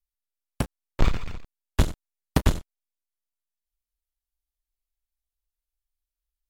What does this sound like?
Piggy Bank 0bject count2
A fake little baby piggy bank shaking LOOP HITS!
effects, industrial, synthesized